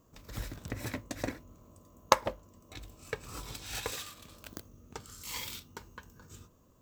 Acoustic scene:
kitchen